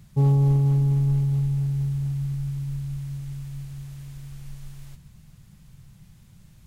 C#, on a nylon strung guitar. belongs to samplepack "Notes on nylon guitar".